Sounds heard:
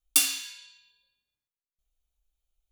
hi-hat, cymbal, percussion, musical instrument, music